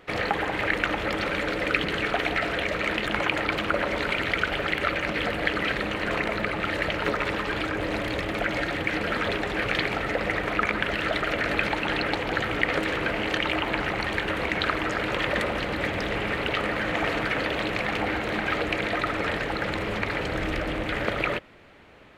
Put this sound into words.
Water Through Drain (With Reverb)
Water flowing through the drainpipe coming down from my gutters. Could work nicely for an underground/sewer/cave ambience. Edited to remove bumps on the mics, and EQ'd to enhance the resonance of the pipe and remove rumble. Reverb added for effect- see the other version of this sound in my "Rainy Day" pack to hear it without reverb added.
Recorded in Carson, CA. Used a Zoom H6 with XY attachment, with proper protection against water (I wrapped my field recorder in plastic and sealed with duct tape, then placed the windscreen over top of that to dampen any impact from stray drops). Recorded about an inch from the end of the drain.
Bubbles, Cave, Cavern, Drain, Dripping, Drips, Drops, Echo, Field-Recording, Flow, Gurgle, Gush, Gutter, Pipe, Resonant, Reverb, Sewer, Stereo, Water